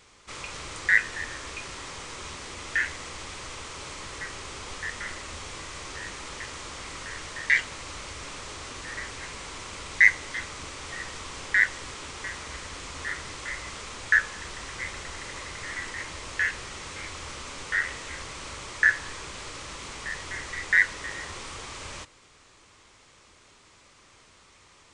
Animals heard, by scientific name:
Boana bischoffi